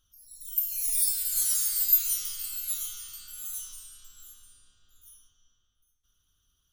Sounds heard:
chime, bell